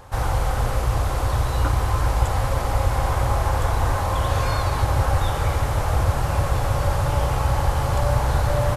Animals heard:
Gray Catbird